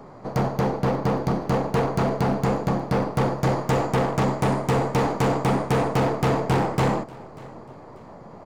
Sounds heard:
hammer, tools